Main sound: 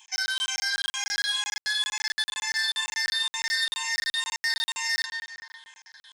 siren